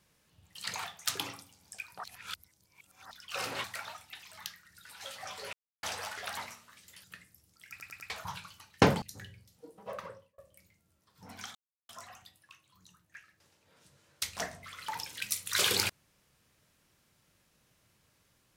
filling the bath with the shower head. double mono. recorded on MD with rode nt3.